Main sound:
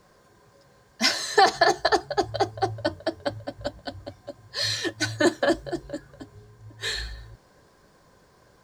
laughter